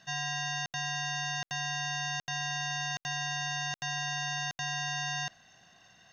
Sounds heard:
alarm